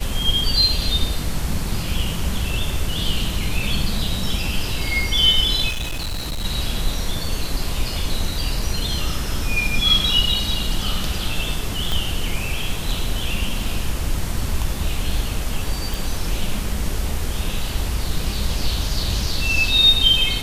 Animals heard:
Hermit Thrush, Ovenbird, Red-eyed Vireo, Scarlet Tanager, Winter Wren